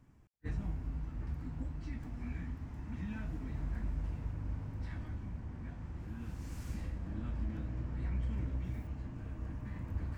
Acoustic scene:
bus